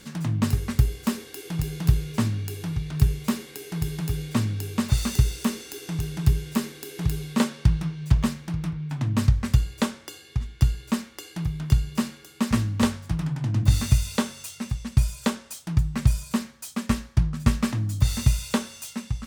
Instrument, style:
drum kit, jazz